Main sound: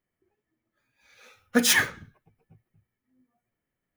sneeze